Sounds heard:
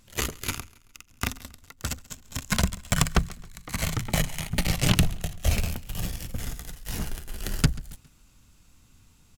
tearing